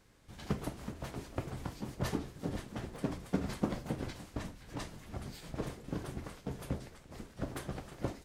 Someone thrashing in a bed.